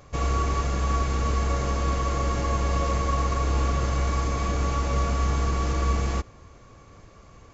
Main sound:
fan